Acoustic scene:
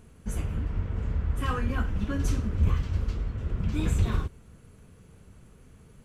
bus